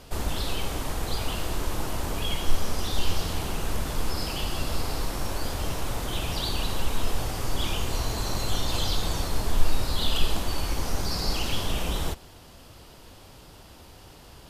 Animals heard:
Black-and-white Warbler, Chestnut-sided Warbler, Red-eyed Vireo